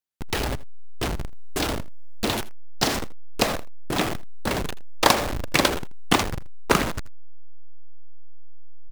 TCR sonicsnaps HCFR Jules L.,Théo,Jules V.,Yanis stairs
Field recordings from Haut-Chemin school (Pacé)) and its surroundings, made by the students of CE2-CM1 grade.
TCR, sonicscnaps, pac, france